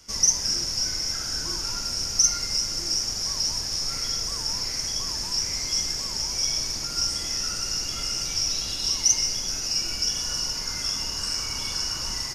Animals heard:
Dusky-capped Greenlet, Gray Antbird, Hauxwell's Thrush, Purple-throated Fruitcrow, Thrush-like Wren, White-throated Toucan